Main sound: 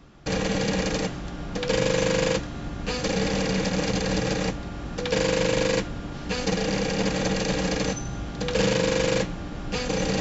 slide rail